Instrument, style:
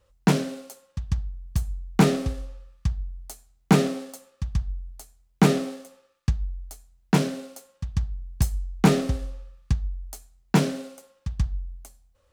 drum kit, hiphop